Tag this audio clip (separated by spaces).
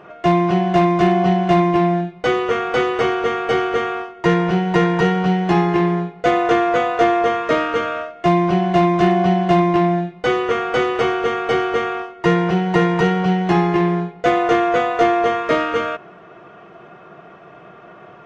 ditty annoying